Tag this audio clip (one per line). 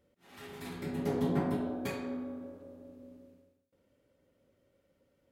metal
tapping